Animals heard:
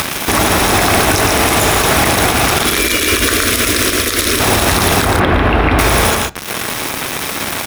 Wood Thrush